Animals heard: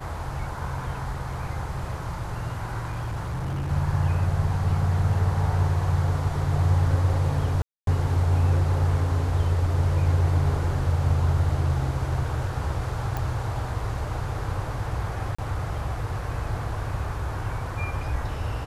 American Robin, Red-winged Blackbird